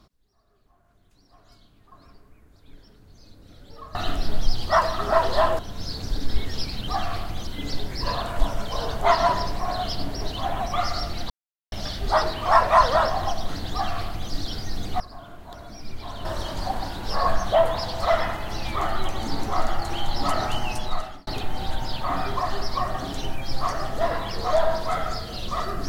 sound of garden in the center of village
panska, dogs, garden, birds, spring, morning, birdsong, nature, bird, ambience